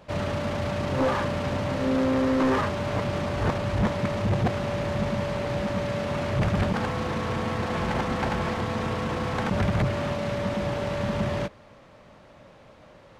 pre-recorded organ sounds run through a SABA television at high volume; recorded with peak and processed in Ableton Live